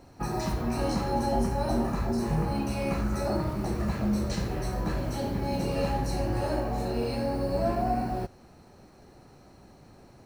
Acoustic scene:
cafe